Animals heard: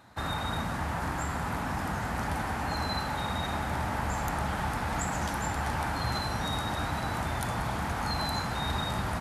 Black-capped Chickadee